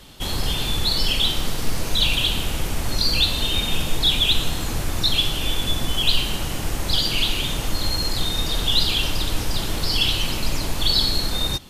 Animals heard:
Black-capped Chickadee, Chestnut-sided Warbler, Ovenbird, Red-eyed Vireo